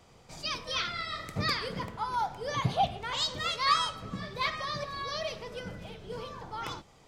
Kids playing at recess at an international school in Tokyo. They mostly speak in English but you can hear some Japanese from time to time.